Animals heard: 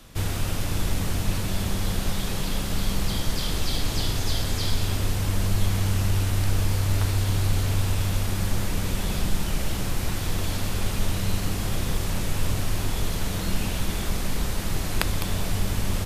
Ovenbird, Red-eyed Vireo